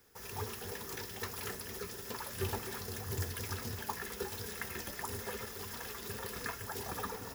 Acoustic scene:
kitchen